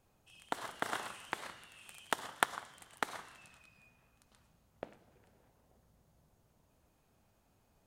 Fireworks recorded with laptop and USB microphone. Another battery of bottle rockets with whistle this time.